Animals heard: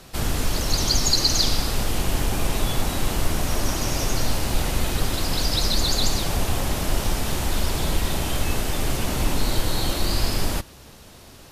Black-throated Blue Warbler, Chestnut-sided Warbler, Hermit Thrush